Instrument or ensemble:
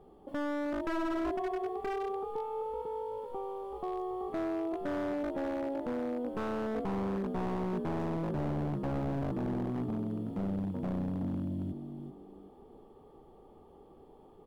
electric guitar